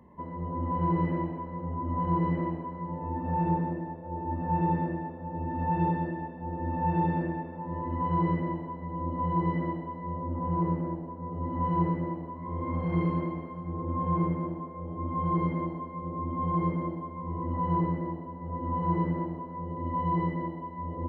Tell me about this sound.
Unsafeness - retro 80s ( Suspence type)
darkness, retro, 80s, Unsafeness, dark, suspence